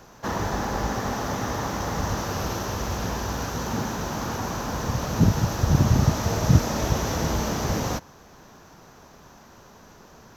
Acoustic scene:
street